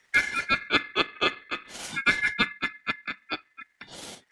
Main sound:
laughter